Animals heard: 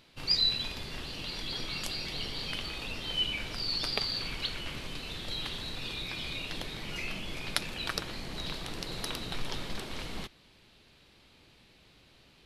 Apapane, Hawaii Amakihi, Red-billed Leiothrix